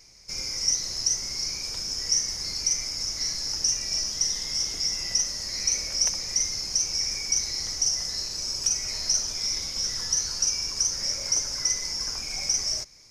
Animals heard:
Dusky-capped Greenlet, Hauxwell's Thrush, Plumbeous Pigeon, Thrush-like Wren